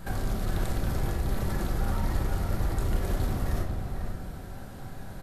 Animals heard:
Canada Goose, Snow Goose